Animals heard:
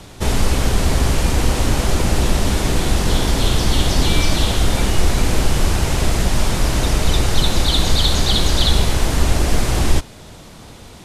Hermit Thrush, Ovenbird